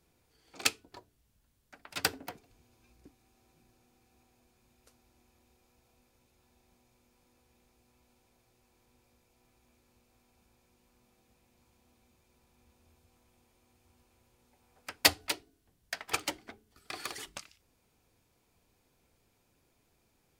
Cassette tape player 1 cassetera
Cassette player foley, buttons and playback. Recorded with DR40 and RODE NTG1 from a 2000s era AIWA portable stereo.
sfx, tape, foley, cassette, player